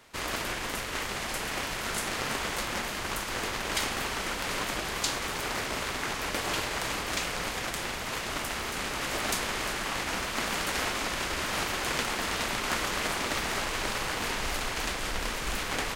rain on awning
Sharp rain sound on canvas awning over concrete stairwell, with some low rumbles from wind flapping the canvas. Recorded with microphones tucked behind ears for fairly good binaural effect.
binaural, rain, stereo